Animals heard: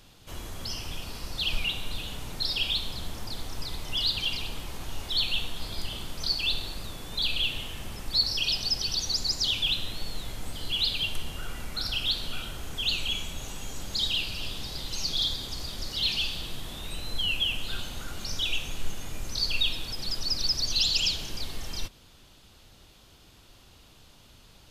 American Crow, Black-and-white Warbler, Chestnut-sided Warbler, Eastern Wood pewee, Ovenbird, Red-eyed Vireo